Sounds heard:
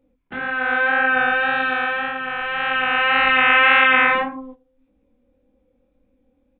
bowed string instrument, musical instrument, music